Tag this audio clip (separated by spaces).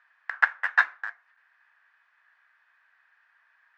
vol scratch noise natural zipper sounds 0 egoless